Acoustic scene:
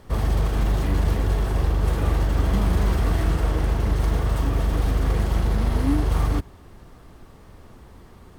bus